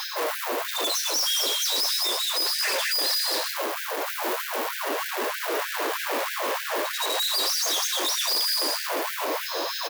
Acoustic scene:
park